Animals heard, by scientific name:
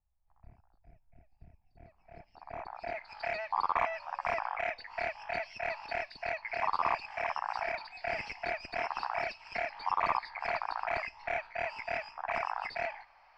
Boana raniceps, Dendropsophus minutus, Dendropsophus nanus, Phyllomedusa sauvagii, Scinax fuscovarius